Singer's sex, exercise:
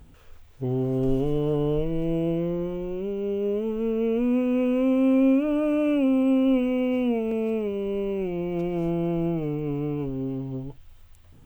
male, scales